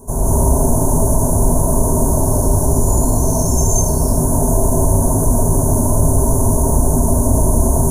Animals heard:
Black-throated Green Warbler, Brown Creeper, Ovenbird